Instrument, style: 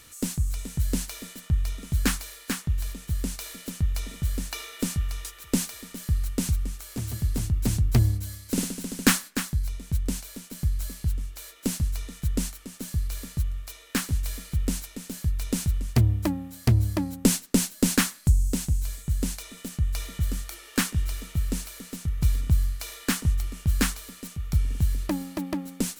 drum kit, afrocuban